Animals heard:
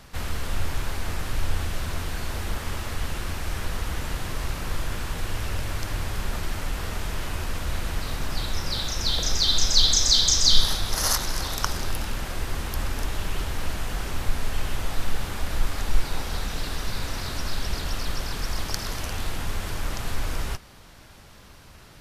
Ovenbird